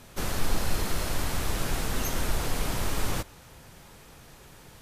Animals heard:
Red Squirrel, Yellow-rumped Warbler